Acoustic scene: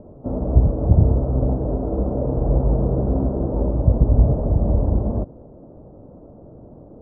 residential area